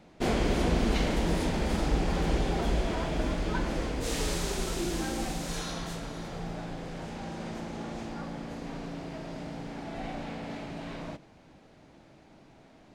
Subway, passing, brake squeaks, annoucements, NYC (June 2012)
Passing subway, NYC. Sony M10. 2012.